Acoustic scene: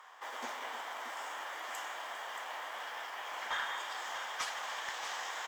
residential area